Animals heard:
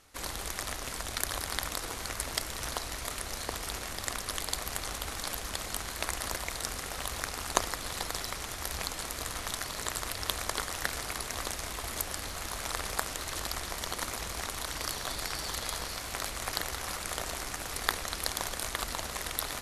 Common Yellowthroat